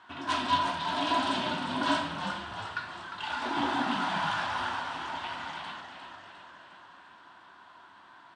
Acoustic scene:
restroom